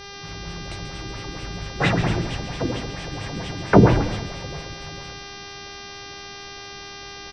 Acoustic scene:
elevator